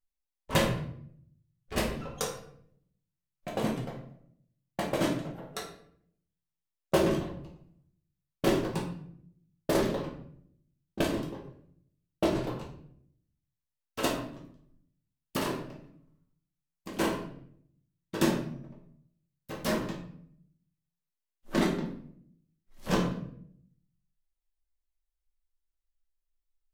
Foley Object Toolbox Metal Drop Mono
Metal Toolbox Drop on different surfaces (various intensities) : Concrete (x5) // Wood (x5) // Gravel (x5) // Grass (x5).
Gear : Rode NTG4+
gravel, hit, metal, object, wood